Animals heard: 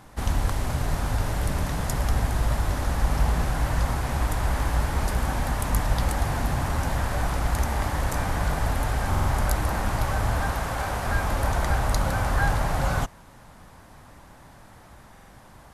American Robin, Canada Goose